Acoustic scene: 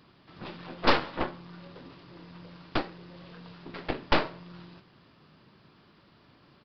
kitchen